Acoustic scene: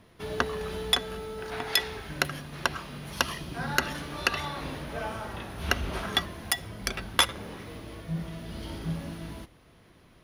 restaurant